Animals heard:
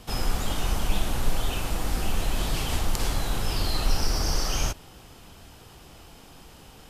Black-throated Blue Warbler, Black-throated Green Warbler, Red-eyed Vireo